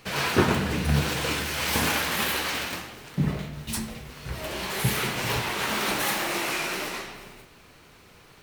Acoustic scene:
elevator